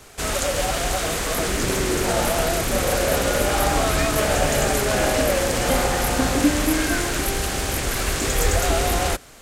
The Razing of Aulkozt'Ineh
With this, I am trying to portray a peaceful village that is suddenly assaulted by some nightmarish horrors just beyond the outer walls. No one survives...
monsters, strange, scary, village, chaos, eerie, distant, horror, sound-effects, Halloween, ambient, massacre, cacophony